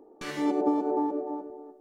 magic burst
made using synths, reverbs, and delays.
reverb, synth, wizard, wand, Magic, sparkles